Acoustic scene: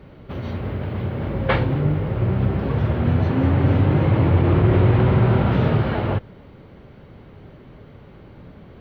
bus